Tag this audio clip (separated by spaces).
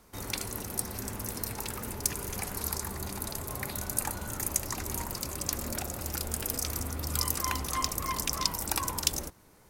porto water